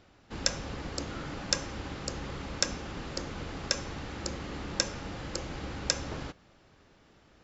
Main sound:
valve